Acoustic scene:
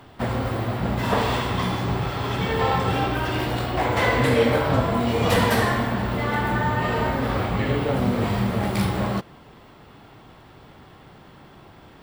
cafe